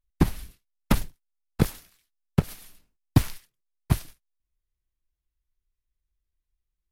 Six footsteps on grass with hiking boots. Each footstep is split by ~250 ms of silence. I layered a thud sound and me moving grass to make it.
Recorded with a H4n 06/06/2020.
Edited in audacity.